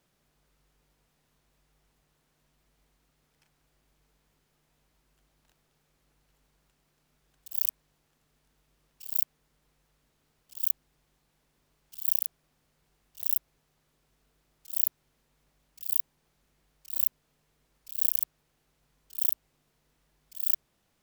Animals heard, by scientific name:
Metrioptera saussuriana